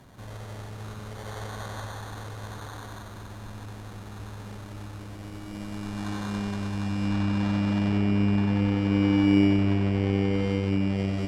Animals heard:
Tufted Titmouse